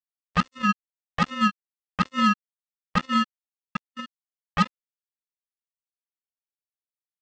Different examples of a samba batucada instrument, making typical sqeaking sounds. Marantz PMD 671, OKM binaural or Vivanco EM35.
samba, rhythm, drum, groove, pattern, percussion, brazil